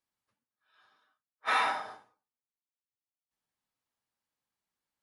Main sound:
sigh